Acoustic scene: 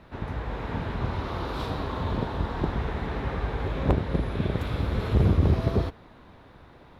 street